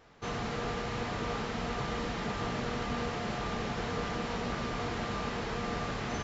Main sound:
fan